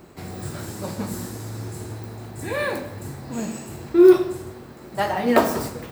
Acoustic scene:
cafe